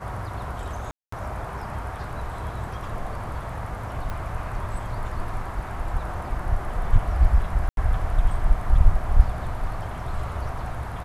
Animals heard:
American Goldfinch, Common Grackle